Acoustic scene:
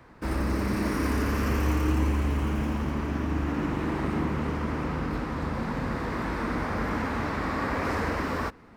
street